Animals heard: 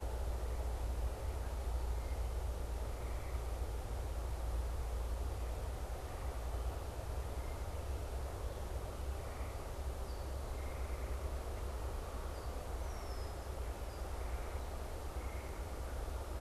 Red-winged Blackbird